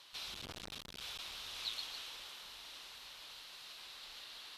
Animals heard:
Eurasian Skylark